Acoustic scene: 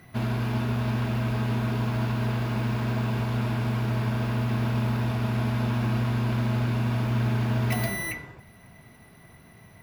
kitchen